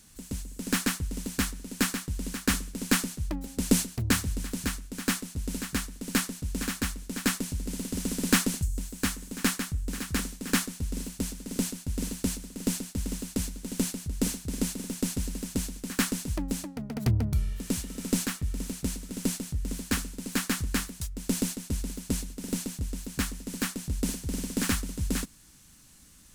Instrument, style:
drum kit, latin